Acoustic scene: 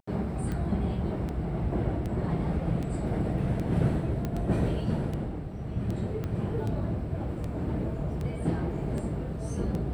subway